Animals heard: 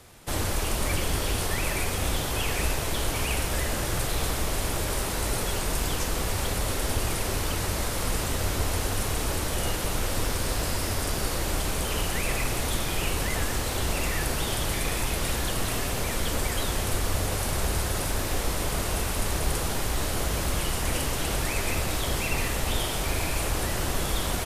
Black-headed Grosbeak